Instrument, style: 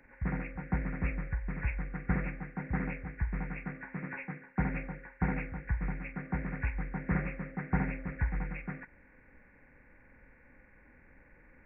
drum kit, latin